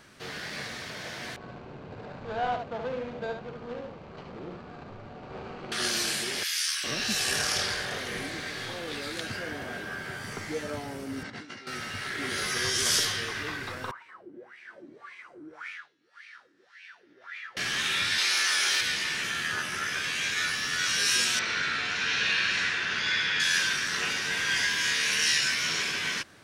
Sneaking into the boatyard